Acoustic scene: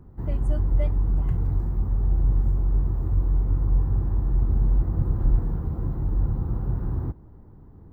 car